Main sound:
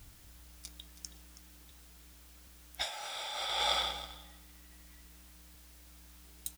sigh